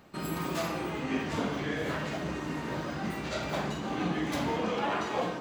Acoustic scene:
restaurant